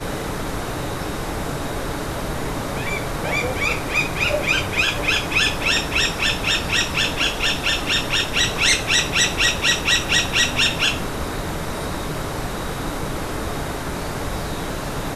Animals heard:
Roadside Hawk